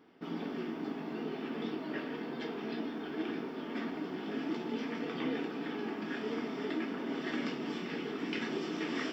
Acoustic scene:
park